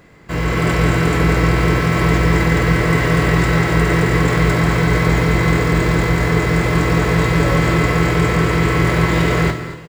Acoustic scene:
kitchen